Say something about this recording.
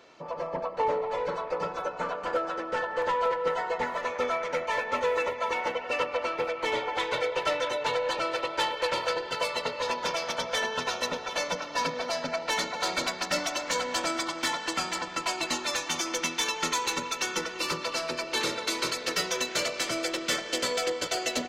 A guitar-like/sitar-like synth "arpeggiated" sequence. In a wide space.
Part 3 : full.
Electric, Plucked, Sitar, Space, Strings, Wide